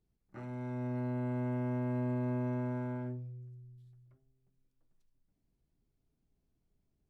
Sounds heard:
bowed string instrument, musical instrument, music